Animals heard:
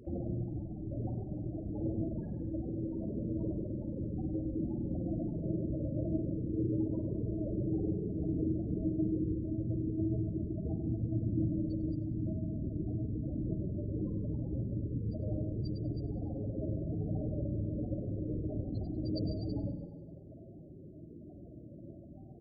Dark-eyed Junco, Red-eyed Vireo